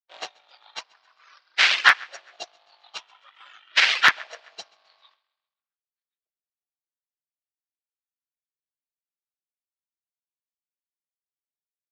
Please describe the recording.
2. part of the 2013 rave sample. Rave techno like instrumental loop